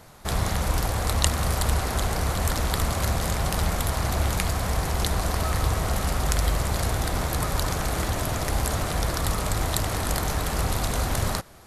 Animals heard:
Canada Goose